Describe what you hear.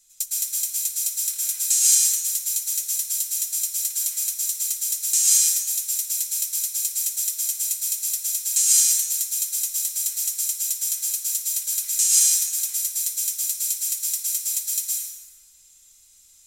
140-hi-hat loop
hihat, hi-hats, hihats, loop